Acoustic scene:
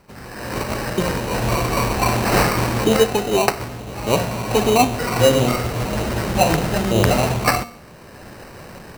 restaurant